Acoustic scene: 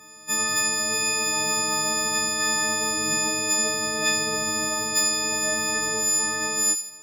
restaurant